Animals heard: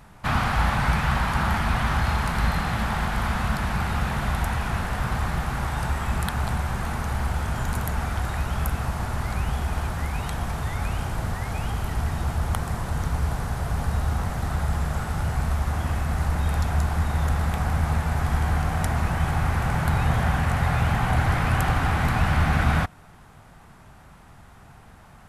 Northern Cardinal